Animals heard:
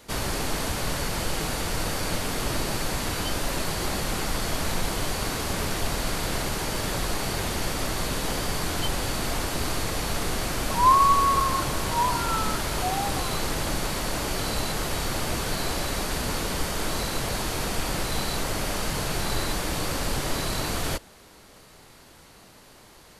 Common Potoo